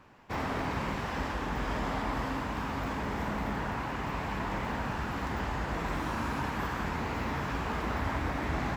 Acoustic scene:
street